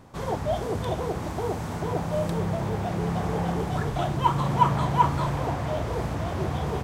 Recorded at the Dallas Zoo. This is a family group of White-eared Titi Monkeys calling. This is their territorial chorus, which starts off with only some quiet calls but gradually builds up towards the end. There are also some crickets and cicadas in the background.
crickets, primate, zoo